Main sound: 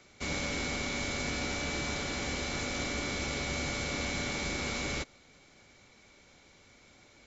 pump